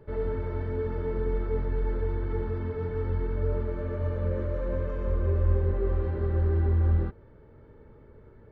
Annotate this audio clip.
Relaxation music #60
Relaxation music made for various purposes, No need to ask for permission it's free for everyone!
Created by using a synthesizer and recorded with Magix studio. Edited with audacity.